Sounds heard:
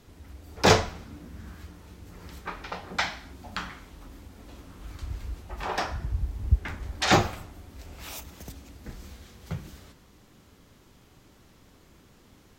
door open close, footsteps